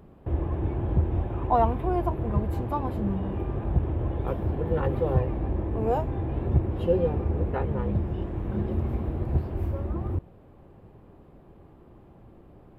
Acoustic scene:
car